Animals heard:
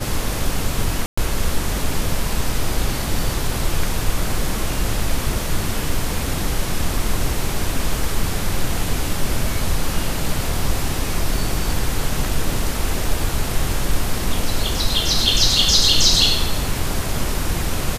Ovenbird